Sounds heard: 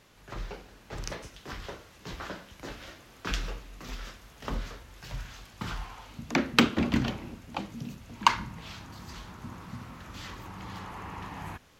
footsteps, window open close